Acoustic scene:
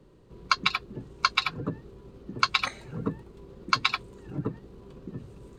car